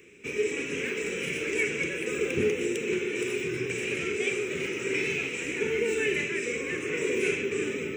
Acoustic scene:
cafe